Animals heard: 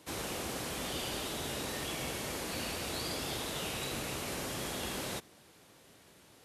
Eastern Wood-Pewee, unidentified bird